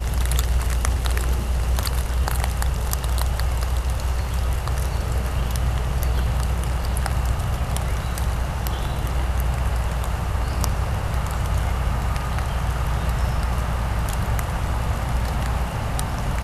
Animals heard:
Gray Catbird